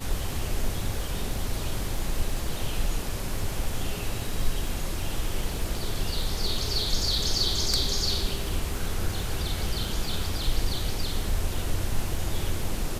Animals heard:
Ovenbird, Red-eyed Vireo, Wood Thrush